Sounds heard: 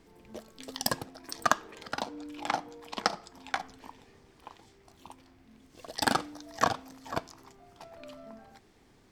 chewing and mastication, dog, domestic animals and pets, animal